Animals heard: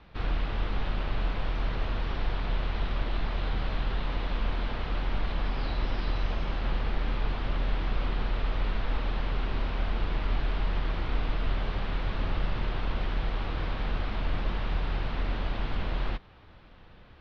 Black-throated Blue Warbler, Brown Creeper, Ovenbird